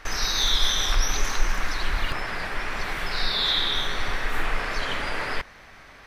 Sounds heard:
bird, wild animals, animal